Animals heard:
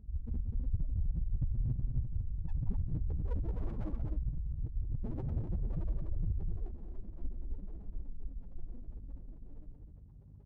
Black-throated Blue Warbler